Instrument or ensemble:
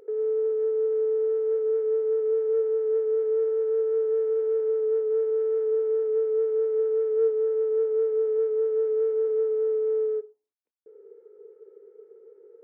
ocarina